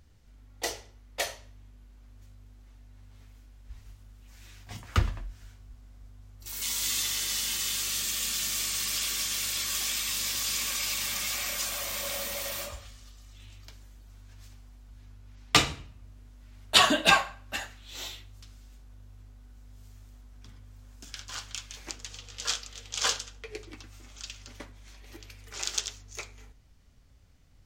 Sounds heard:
footsteps, light switch, running water